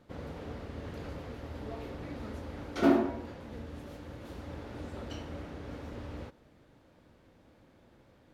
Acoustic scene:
restaurant